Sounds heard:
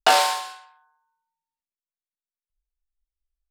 snare drum, drum, percussion, musical instrument, music